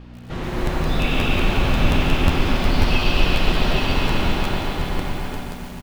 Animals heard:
Eastern Wood pewee, Ovenbird, Red-eyed Vireo